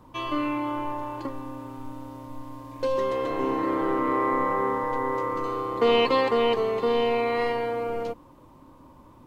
Sitar long
Recording of me messing around on the sitar in my basement.